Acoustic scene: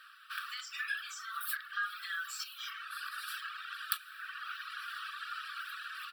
subway station